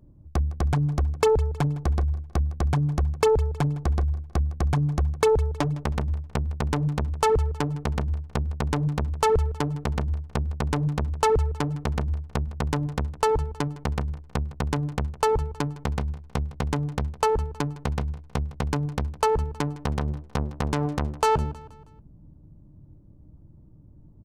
electro bass loop,
massive sound synth,